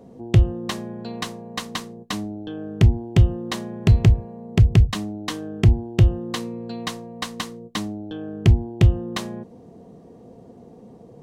Guitar beat by decent.
beat, decent, drum, guitar, kick, music, rap